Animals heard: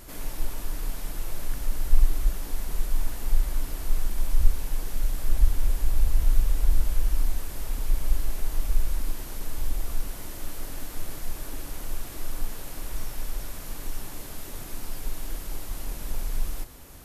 American Pipit